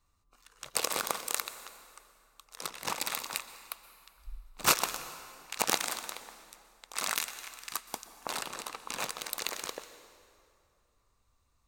Crisps Pickup
Just me picking up a packet of crisps
items, food, equip